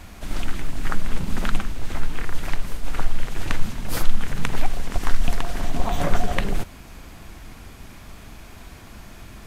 18.8.2015, 14.14 bis 14.30 Uhr: Militärischer Fluglärm in der Flugzone ED-R 401 über Region Rheinsberg / Kagar / Wallitz / Zechlin 150818 1414bis1430
Die touristisch attraktive Region Rheinsberg liegt seit Herbst 2013 unter der neu und heimlich eingerichteten militärischen Sonderflugzone ED-R 401 MVPA North East.
Hier zu hören: Ausschnitt aus einem Spaziergang über ein Feld am Rande von 16837 Kagar am 18.8.2015 zwischen 14.14 und 14.30 Uhr. Zu hören ist, wie einnehmend, vorder- und hintergründig der militärische Flugbetrieb diese bis Herbst 2013 völlig stille Landschaft verseucht.
This sound snippet: A walk over a field in the popular holiday region of Rheinsberg / Mecklenburg Lakes region in the north east of Germany, famous for its natural beauty and - until autumn 2013 - for its rare silence and tranquility. This snippet is of Aug 18th, 2:14 to 2:30pm, ongoing. You will hear Eurofighter / Typhoon Jets poisoning the landscape with military aircraft noise. High altitude flight patterns blanket the area with thorough and omnipresent noise carpets.